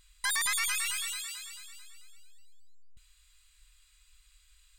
Sparkling Star 01
A star sparkling from far, far away. So far away in the vast universe.
This sound can for example be used in fantasy films, for example triggered when a star sparkles during night or when a fairy waves her magic wand - you name it!
If you enjoyed the sound, please STAR, COMMENT, SPREAD THE WORD!🗣 It really helps!